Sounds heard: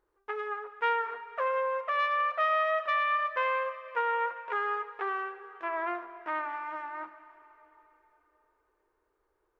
trumpet, brass instrument, musical instrument, music